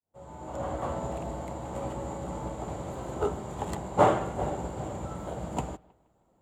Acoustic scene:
cafe